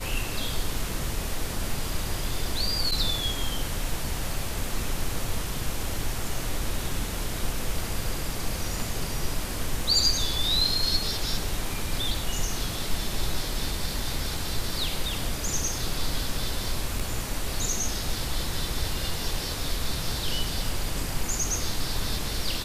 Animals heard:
Black-capped Chickadee, Blue-headed Vireo, Brown Creeper, Dark-eyed Junco, Eastern Wood pewee, Great Crested Flycatcher, Hermit Thrush